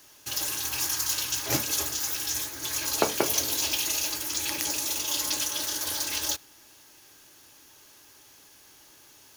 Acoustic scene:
kitchen